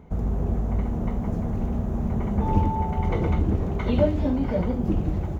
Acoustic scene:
bus